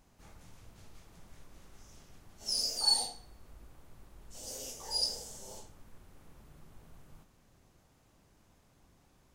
dog max whine howl bark
my dog in the hallway, recorded while I'm away. He's got separation anxiety, so sadly enough he vocalises his emotions. This recording is part of the process of understanding him and finally hopefully help him dealing with being alone sometimes.
recorded with a tascam DR100